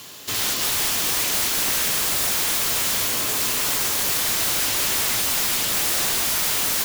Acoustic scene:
restroom